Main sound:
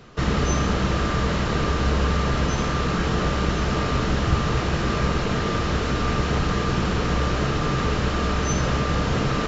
fan